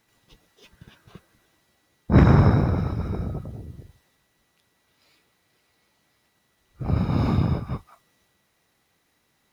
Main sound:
sigh